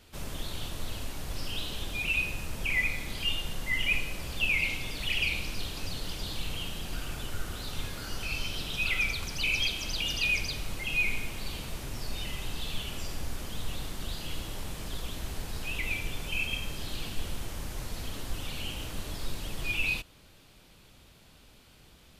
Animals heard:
American Crow, American Robin, Ovenbird, Red-eyed Vireo